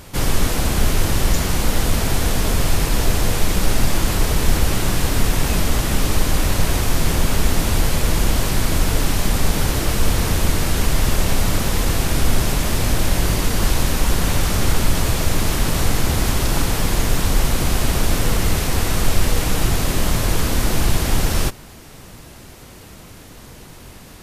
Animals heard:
Black-throated Green Warbler